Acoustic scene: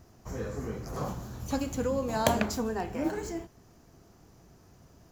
restaurant